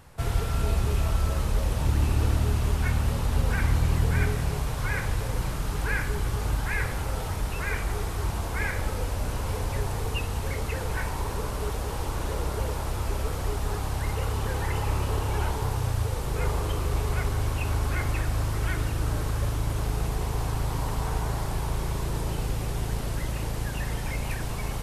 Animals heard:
White-bellied Go-away-bird